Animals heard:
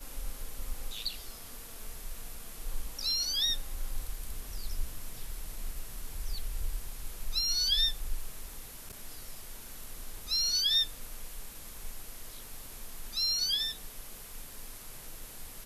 Eurasian Skylark, Hawaii Amakihi